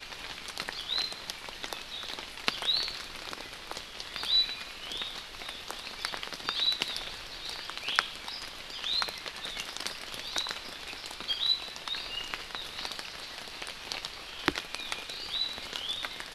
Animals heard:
Iiwi